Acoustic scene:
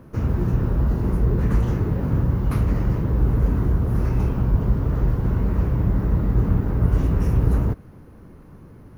subway station